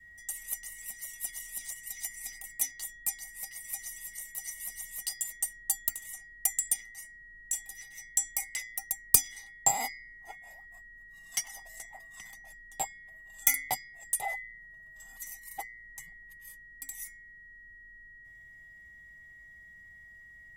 COFFEE MUG CLANKS
-Coffee mug strikes and clanks